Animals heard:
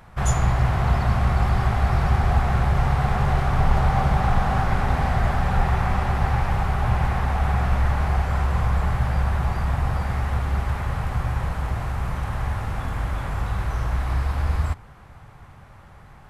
Common Yellowthroat, Downy Woodpecker